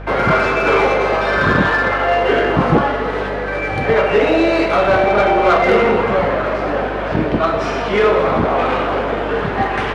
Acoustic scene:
subway station